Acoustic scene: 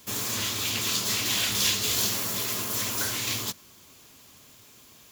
restroom